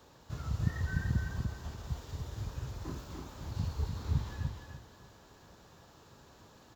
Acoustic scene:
park